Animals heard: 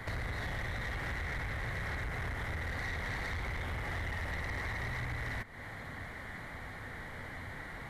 Veery